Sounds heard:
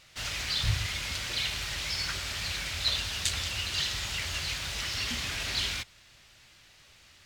rain, water